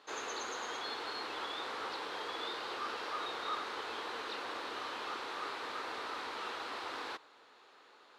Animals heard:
American Crow, Black-throated Green Warbler, Eastern Wood pewee, Winter Wren